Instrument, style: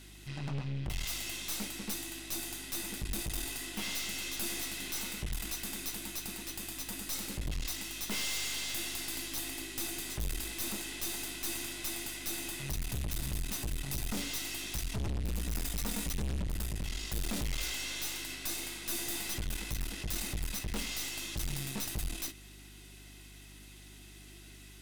drum kit, jazz